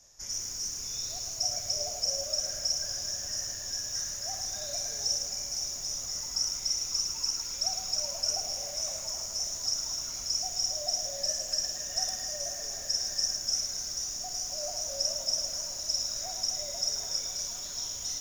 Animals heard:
Chestnut-winged Foliage-gleaner, Collared Trogon, Dusky-capped Greenlet, Forest Elaenia, Golden-crowned Spadebill, Hauxwell's Thrush, Plumbeous Pigeon, Thrush-like Wren, Wing-barred Piprites, Yellow-margined Flycatcher, unidentified bird